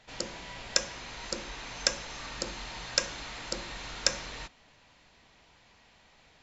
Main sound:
valve